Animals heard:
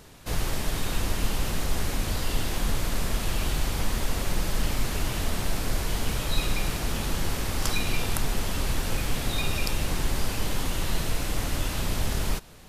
Blue Jay, Red-eyed Vireo